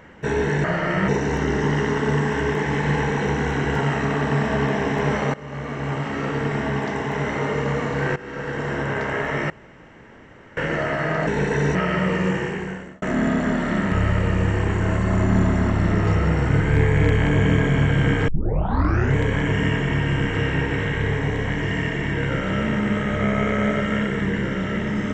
Ohm of Creation
The Om Mantra, also sometimes spelled Ohm or Aum is considered the sound that created the universe in Hindu and Buddhist mythologies.
sound, ohm, spiritual, mantra, cymatics, guttural, egg, creation, meditation, chant, om, universe, wave, alpha, beginning, buddhism, tibetan